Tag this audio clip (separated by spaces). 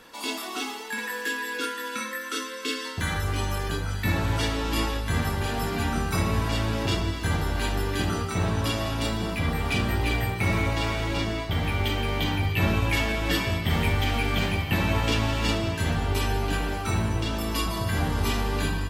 Modern score Soundtracks Classical Movie Ambient Games Gothic Instrumental